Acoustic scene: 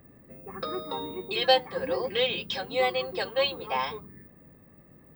car